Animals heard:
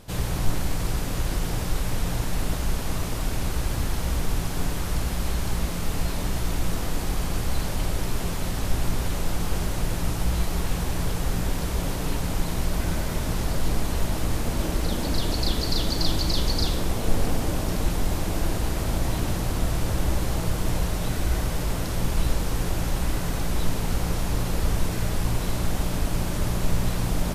Ovenbird